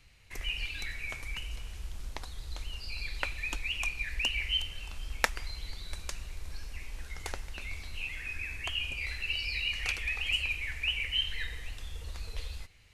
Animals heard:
Hawaii Amakihi, Red-billed Leiothrix, Warbling White-eye